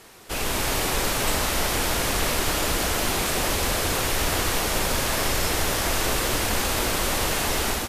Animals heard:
Black-throated Green Warbler, Scarlet Tanager